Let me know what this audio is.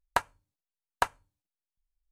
Switch Off
Created with: Music Forge Project Library
Software: Exported from FL Studio 11 (Fruity Edition)
Recording device: This is not a field recording. (Some VST might have)
Samples taken from: FL Studio 11 Fruity Edition
Library:
(Scores are now included in the patcher)
Patcher>Event>Switch>Light Switch
Set To "Off"
Switch, Light, Event, Off, MFP, Music-Forge-Project